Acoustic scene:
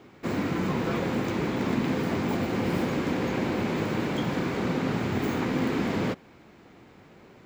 subway station